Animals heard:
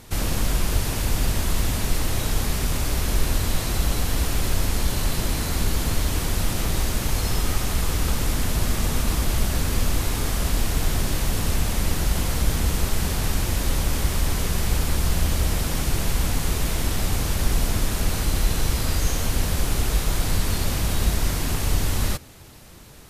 Black-throated Green Warbler, Winter Wren